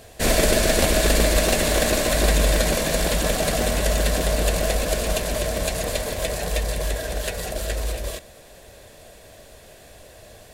mrecord14 sanding belt edit
A Grinder running and shutting down.
belt, grinder, sanding